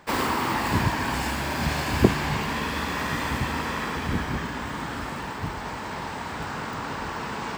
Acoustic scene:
street